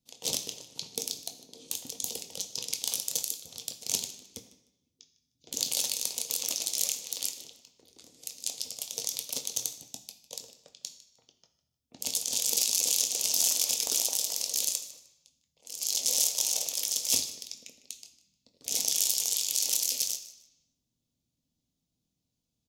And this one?
Packet handling
Handling a packet of sweets